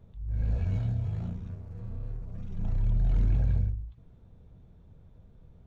Granular. Pitch rises then falls
Sampled didge note (recorded with akg c1000s) processed in a custom granular engine in reaktor 4
didgeridoo, granular, reaktor